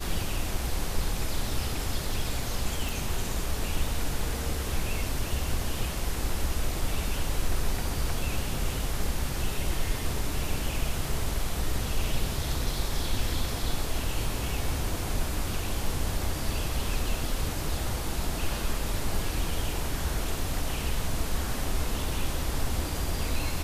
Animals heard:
Black-throated Green Warbler, Ovenbird, Red-eyed Vireo